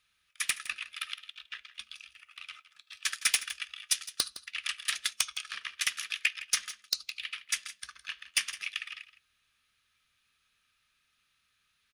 015 - Regular Keyboard.L
Sound of a keyboard while typing.
computer, key, keyboard, keys, keystroke, office, pc, type, typewriter, typing